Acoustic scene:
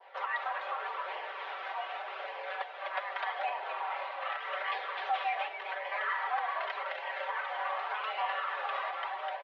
restaurant